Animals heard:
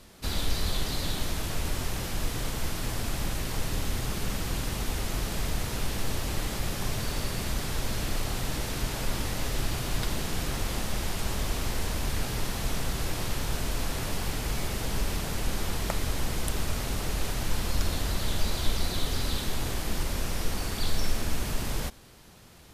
Acadian Flycatcher, Black-throated Green Warbler, Ovenbird